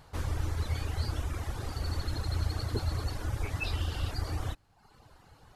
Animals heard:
Gray Catbird, Red-winged Blackbird